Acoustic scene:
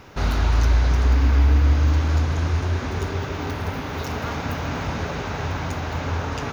street